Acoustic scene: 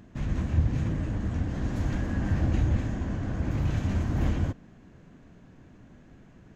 bus